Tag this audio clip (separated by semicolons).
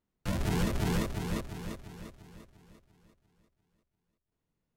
computer; digital; electric; freaky; future; fx; fxs; lo-fi; robotic; sound-design; sound-effect